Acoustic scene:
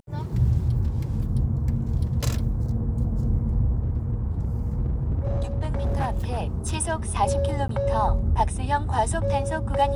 car